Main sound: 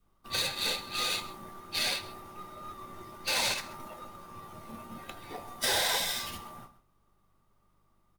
sniff